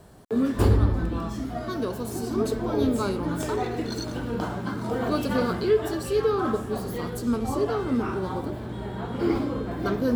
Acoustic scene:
cafe